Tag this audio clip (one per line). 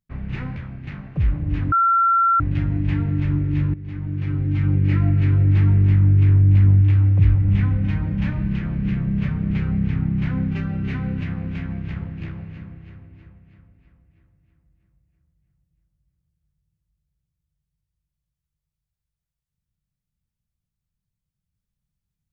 tribal
loops
Ice-breaker
electronic